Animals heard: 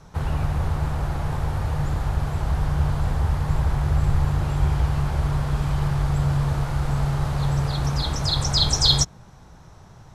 Ovenbird